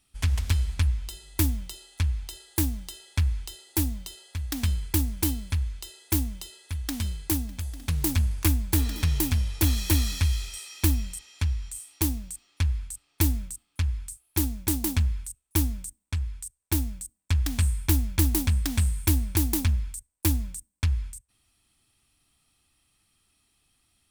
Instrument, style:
drum kit, rock